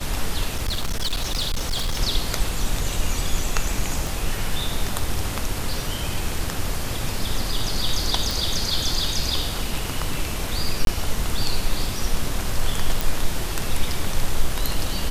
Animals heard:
Black-and-white Warbler, Blue Jay, Eastern Phoebe, Ovenbird